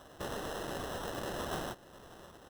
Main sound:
valve